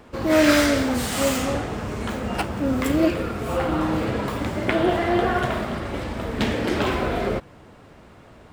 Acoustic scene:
subway station